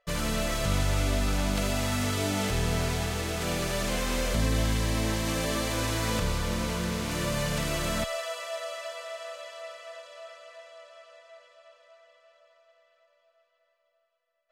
Intro for a song, dance, electro style.
Made with FL Studio, Sylenth1 VST and more